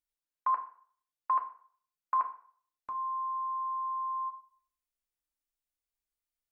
PERRICHON Lise 2020 2021 Electrocardiogram
I realised a synthetic sound of an electrocardiogram.I started a new mono track.I choosed to generate a rythm track and more precisely a long ping with a tempo of 72 pulsations and one pulsation per minute. I changed the number of mesure and put 16. I also changed the high of the strong pulsation and put 84 and 80 for the weak pulsation. I changed the bass and treble. I choosed -26dB for Bass and -21dB for Treble and 4,0dB for the volume of the output. I put 4 pings only at the beginning of my track. I rearranged the amplify to -6,6dB. Then I made the second part of the track. I generated a sine tone. I put the pitch at 1050Hz and reduced the amplify to -2,6dB. I put this sound just after the 4 pings.
Beat, Heart